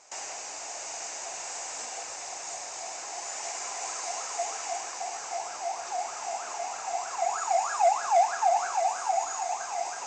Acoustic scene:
street